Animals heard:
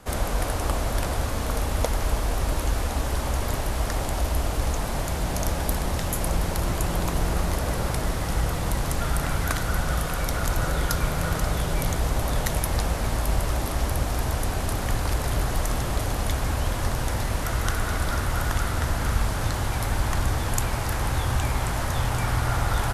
American Crow, Northern Cardinal